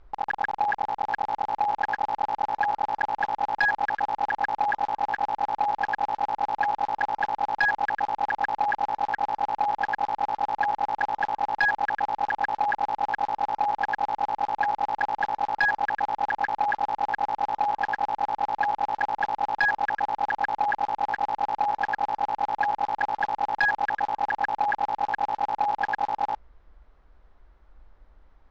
This sound is the result of overlaying a lot of fast click-tracks, in order to create a "wall of sound". I wanted it to sound like an old-timey science-fiction background, in which you'd hear computers churning out random things, made to sound and look as cold as possible.
12 very fast click-tracks (300bpm, 20 beats per mesure, each click is 10 milliseconds, and the sound used is a "ping") + 1 slow click-track (60bpm so 1 beat per second, 4 beats per mesure to give it a musical undertone, each click is 100 milliseconds and the sound is still a "ping") were overlayed with random delays: you can identify the pattern, but it doesn't sound regular.
Made using only Audacity.